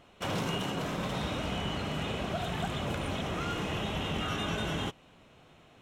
India, Streets of Bangalore City. You hear the usual Indian traffic with buses, cars, tuktuks, pedestrians, some voices, and sometimes wind noise.